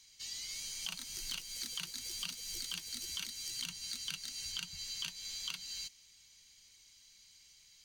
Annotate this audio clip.
WD Protege BB - 5400rpm - BB
A Western Digital hard drive manufactured in 2000 close up; it's broken, so you'll hear the click of death.
(wd 100 - 2000)